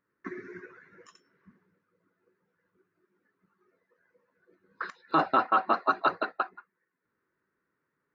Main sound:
laughter